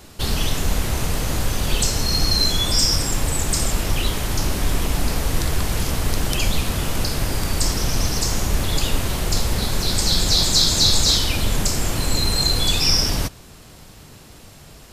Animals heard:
Black-throated Blue Warbler, Black-throated Green Warbler, Blackburnian Warbler, Eastern Chipmunk, Ovenbird, Red-eyed Vireo, Yellow-rumped Warbler